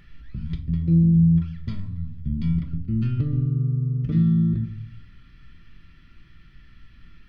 FunkBass GrooveLo0p Fm 5
Funk Bass Groove | Fender Jazz Bass
Funk, Soul, Bass-Groove, Bass-Loop, Synth-Loop, New-Bass, Bass, Fender-Jazz-Bass, Beat, Bass-Recording, Fretless, Drums, Funky-Bass-Loop, Jazz-Bass, Ableton-Bass, Logic-Loop, Groove, Fender-PBass, Funk-Bass, Ableton-Loop, Synth-Bass, Compressor, Bass-Sample, Hip-Hop, Bass-Samples, Loop-Bass